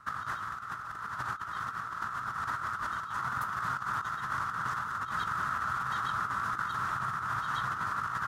recording of a australian backyard with birds chirping in the rain.